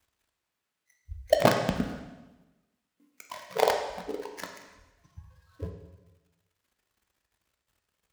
Swallow Zoom H4
Some swallow sounds
engolir, swallow, zoom-h4